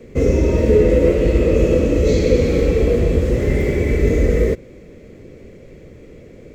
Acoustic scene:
subway station